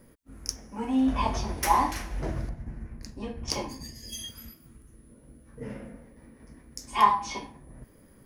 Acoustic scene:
elevator